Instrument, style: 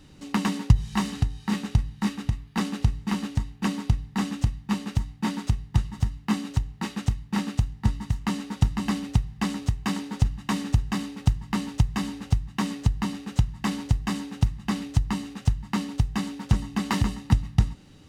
drum kit, country